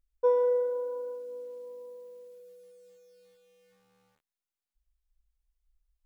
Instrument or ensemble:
dan tranh